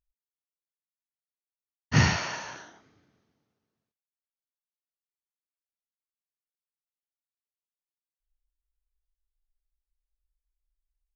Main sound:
sigh